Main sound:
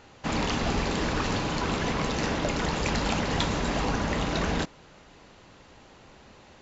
pump